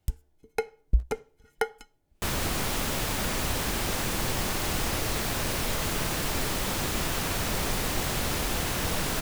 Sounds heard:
dishes and pots and pans, domestic sounds and home sounds